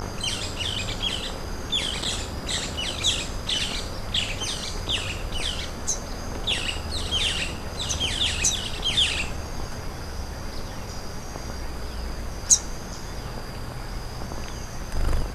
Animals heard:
Boat-billed Flycatcher